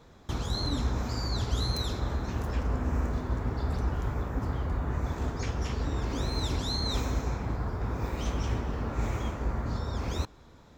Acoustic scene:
park